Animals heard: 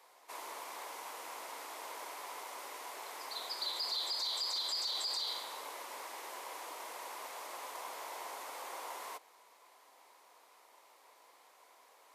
Ovenbird